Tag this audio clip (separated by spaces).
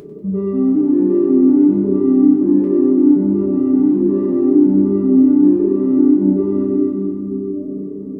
ambient backdrop rythm background glitch nord melody soundscape electro idm